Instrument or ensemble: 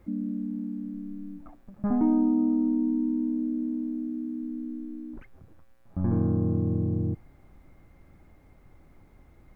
electric guitar